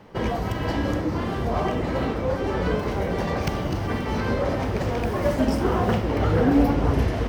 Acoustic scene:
subway station